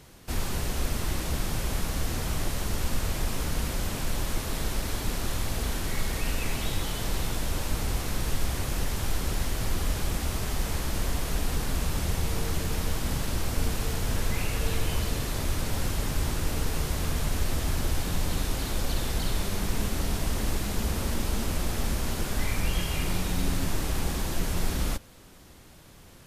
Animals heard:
Ovenbird, Swainson's Thrush